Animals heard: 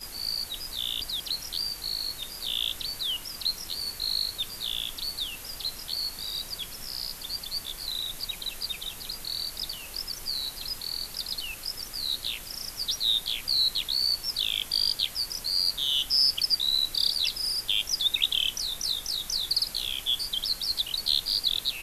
Eurasian Skylark